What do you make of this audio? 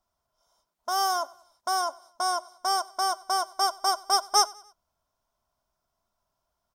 rubber chicken03
A toy rubber chicken
honking, honk, toy, screaming